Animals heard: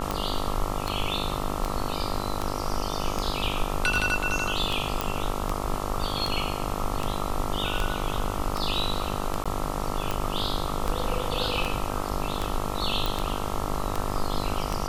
Black-capped Chickadee, Black-throated Blue Warbler, Red-eyed Vireo